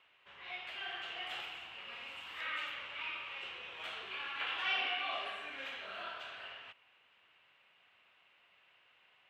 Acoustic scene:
restaurant